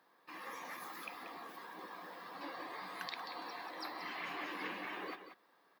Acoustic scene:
residential area